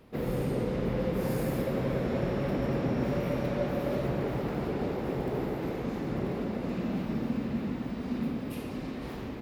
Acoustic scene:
subway station